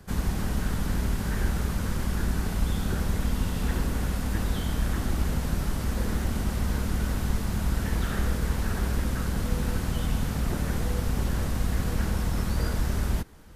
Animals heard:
Black-throated Green Warbler, Blue-headed Vireo, Mourning Dove, Red-winged Blackbird